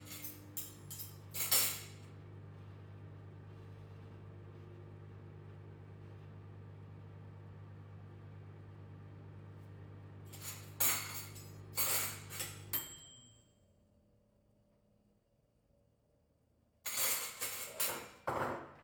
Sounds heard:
cutlery dishes, microwave